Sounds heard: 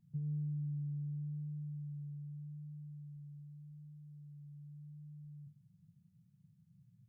bass guitar, guitar, plucked string instrument, musical instrument, music